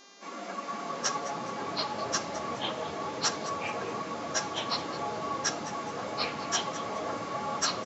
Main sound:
valve